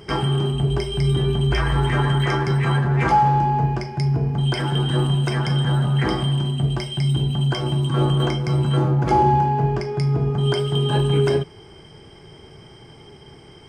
Mridangam and morsing in an ambient soundscape
This is a recording made in a rehearsal session for an electroacoustic orchestra. Morsing (A jaw-harp like instrument used in Carnatic music) and Mridangam are heard against the backdrop of an ambient sound scape.
percussion, drum, geo-ip, morsing, electro-acoustic, ambient, mridangam, indian